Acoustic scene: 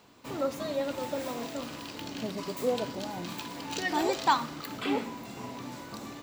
cafe